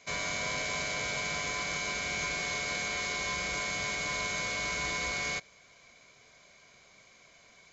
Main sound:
pump